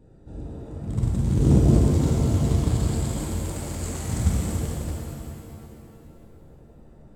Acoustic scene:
residential area